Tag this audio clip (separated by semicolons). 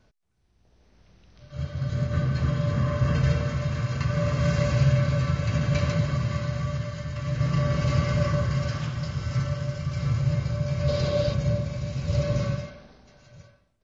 vault; drag; stone; field-recording; grind; crypt; foley; sarcophagus; foley-sound; ground; treasure; scrape; grinding; scraping; dragging; heavy; door; floor; basement